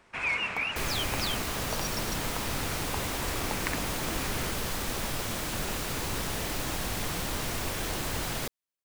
recorrido-leo
Based on Janet Cardiff´s audio walks, Leonardo did a field recording of a walk nearby the school and edited an audio file.